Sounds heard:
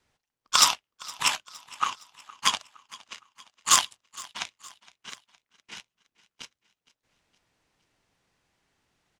chewing and mastication